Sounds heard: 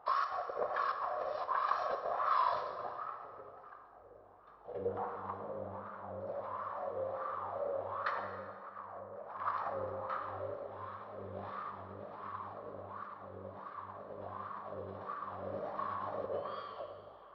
cutlery dishes, microwave, running water